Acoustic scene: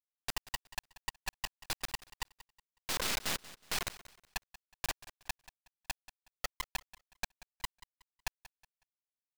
elevator